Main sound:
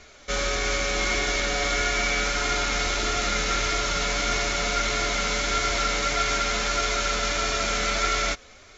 pump